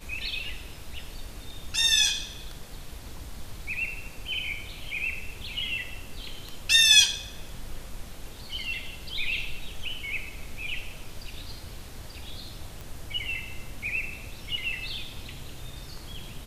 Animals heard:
American Robin, Blue Jay, Red-eyed Vireo